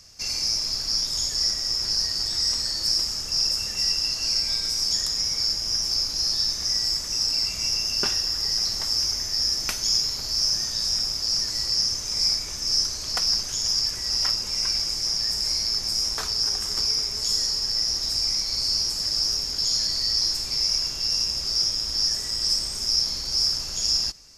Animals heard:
Hauxwell's Thrush, Little Tinamou